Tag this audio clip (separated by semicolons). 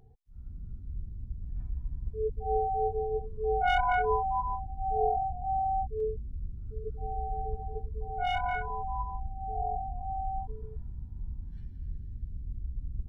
beeps; drone; future; sci-fi; cockpit; space; beeping; spaceship